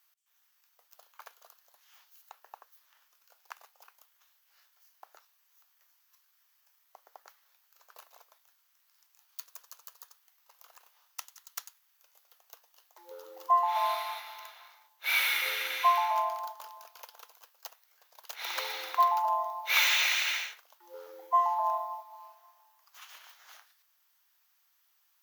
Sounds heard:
keyboard typing, phone ringing